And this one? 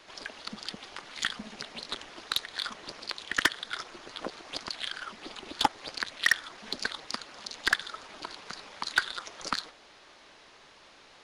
Ruidos Boca
Field recording of my mouth making noises
field, noises, mouth, recordings